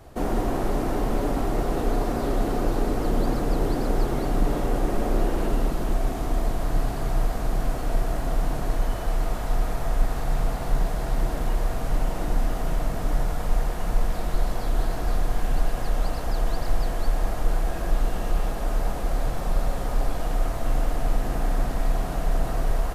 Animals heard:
Common Yellowthroat